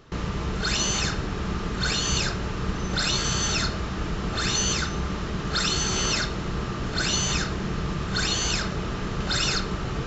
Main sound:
slide rail